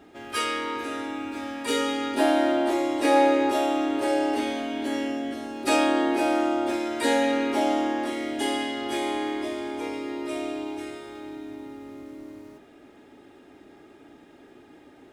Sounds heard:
harp, musical instrument, music